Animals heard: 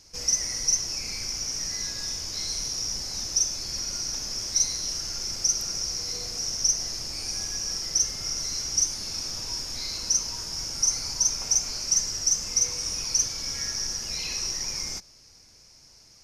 Dusky-throated Antshrike, Hauxwell's Thrush, Thrush-like Wren